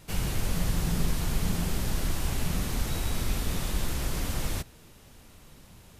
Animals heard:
American Robin